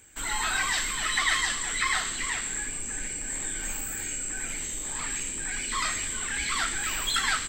Birds in the forest from Utria at dusk, El Valle
Recordings of singing birds at dusk in the forest on the way to PNN Utria close to EL Valle, Choco, Colombia